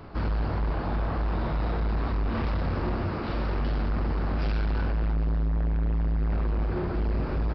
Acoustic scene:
elevator